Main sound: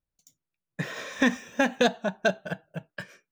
laughter